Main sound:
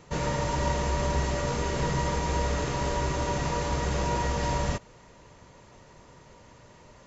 fan